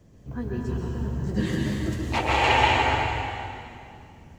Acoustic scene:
cafe